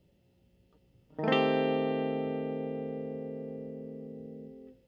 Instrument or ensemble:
electric guitar